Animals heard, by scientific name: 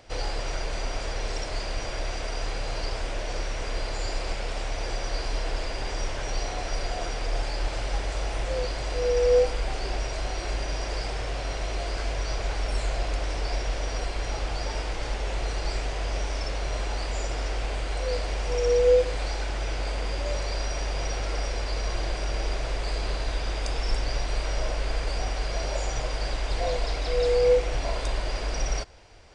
Adenomera marmorata